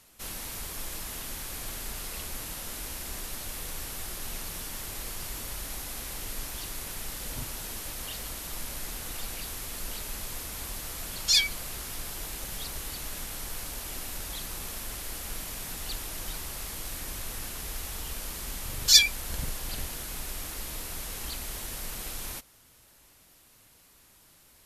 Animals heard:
Hawaii Amakihi, House Finch